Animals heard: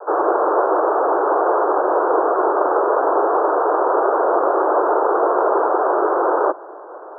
American Robin, Blue-headed Vireo